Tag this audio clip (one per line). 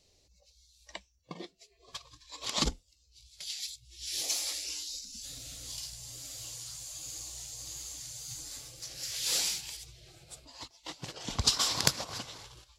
dune
pour
walk
movement
scrabble
move
sand
motion